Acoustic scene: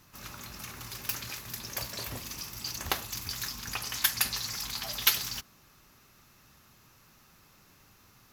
kitchen